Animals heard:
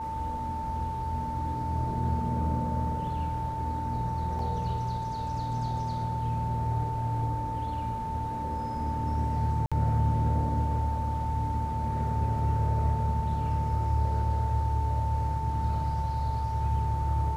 Brown-headed Cowbird, Common Yellowthroat, Ovenbird, Red-eyed Vireo